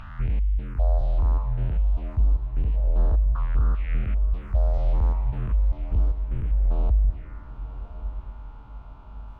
Was messing around in Logic today and came up with this little 16-bar loop. Bassline is made with NI Razor synth (excellent piece of software!).
I can elaborate on this beat, give you any samples or variations if you want. Just send me a PM and I'll do my best!